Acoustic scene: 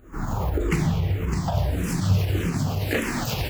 elevator